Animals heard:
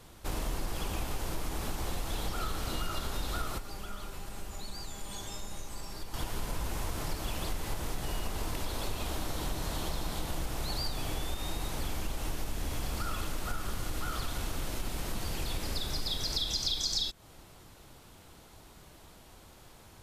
American Crow, Blackburnian Warbler, Brown Creeper, Eastern Wood pewee, Ovenbird, Red-eyed Vireo